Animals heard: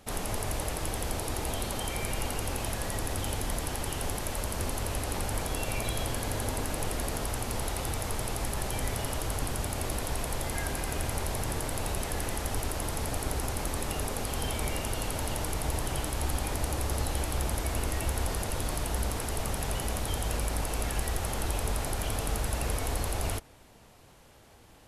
Wood Thrush